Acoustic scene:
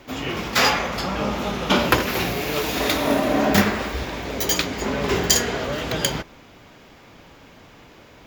restaurant